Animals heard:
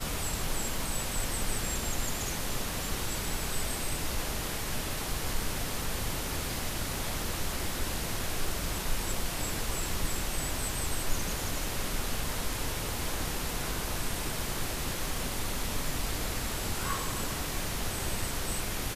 Common Raven, Golden-crowned Kinglet